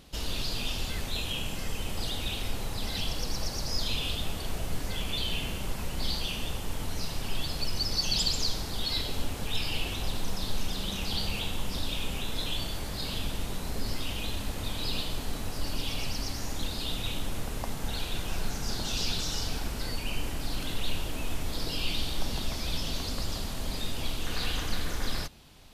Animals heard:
Black-throated Blue Warbler, Chestnut-sided Warbler, Eastern Wood pewee, Golden-crowned Kinglet, Ovenbird, Red-breasted Nuthatch, Red-eyed Vireo